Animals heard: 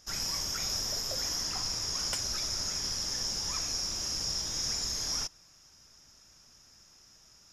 Russet-backed Oropendola